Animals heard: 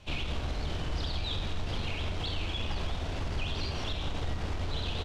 Red-eyed Vireo